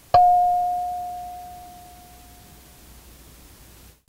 Tape Kalimba 5
Lo-fi tape samples at your disposal.
collab-2, Jordan-Mills, kalimba, lo-fi, lofi, mojomills, tape, vintage